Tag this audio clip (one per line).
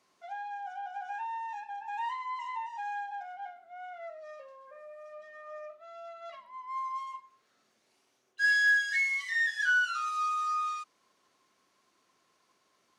bamboo
flute
india